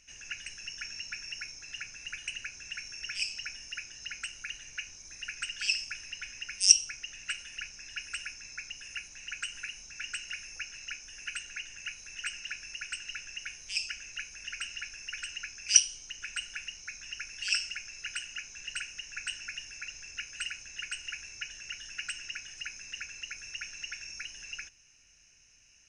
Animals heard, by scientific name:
Dendropsophus minutus, Leptodactylus podicipinus